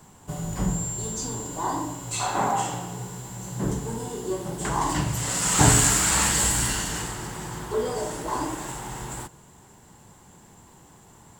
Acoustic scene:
elevator